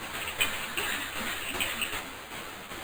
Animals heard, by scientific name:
Leptodactylus latrans, Scinax perereca, Sphaenorhynchus surdus